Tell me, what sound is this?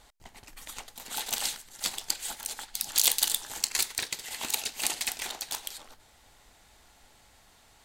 Taking the medicine sachets out of a box. Recorded with Zoom's H6 stereo mics in a kitchen. I only amplified the sound.
sachets, field-recording, medicine, plastic, foley, box, paper, pills